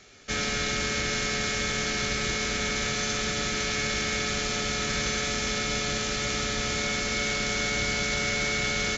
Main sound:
pump